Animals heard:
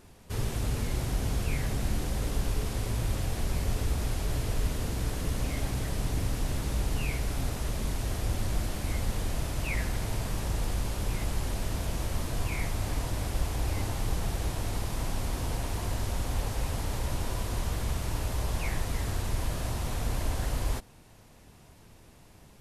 Veery